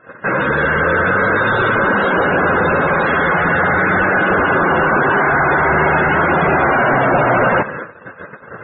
Land Rover on muddy road and water